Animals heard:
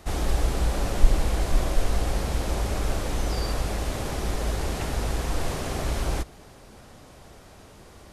Red-winged Blackbird